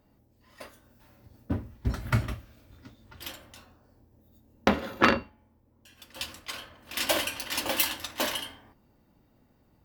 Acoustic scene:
kitchen